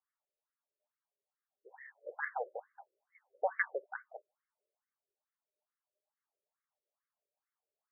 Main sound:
laughter